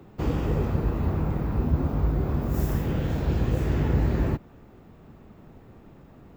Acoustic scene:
residential area